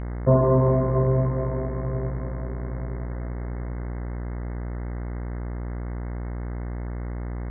SynthClass+VocoClear+RevbChatedral
FL, classic, electronic, fx, loop, studio, synth